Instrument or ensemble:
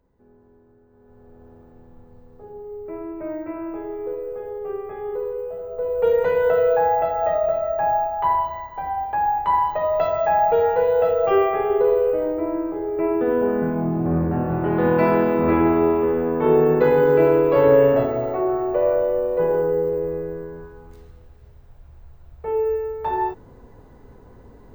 solo piano